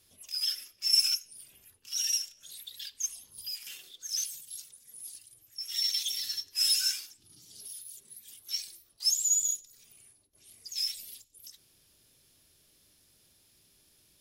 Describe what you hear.
Windows being broken with vaitous objects. Also includes scratching.